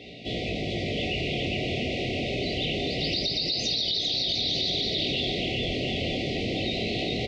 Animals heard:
Chestnut-sided Warbler, Red-eyed Vireo